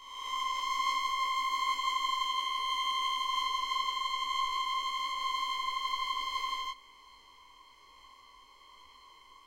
violin tremolo C5
violin, tremolo